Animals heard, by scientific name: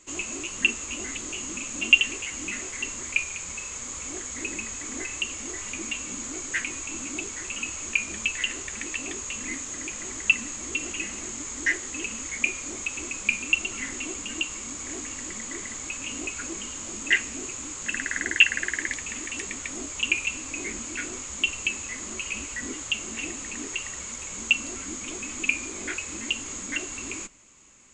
Boana bischoffi, Leptodactylus latrans, Sphaenorhynchus surdus